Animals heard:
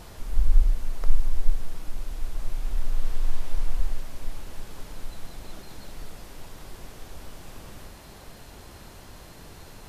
Yellow-rumped Warbler